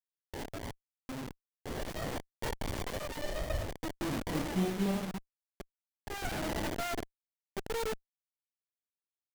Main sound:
sneeze